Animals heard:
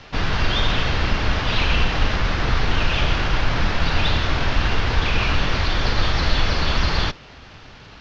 Ovenbird, Red-eyed Vireo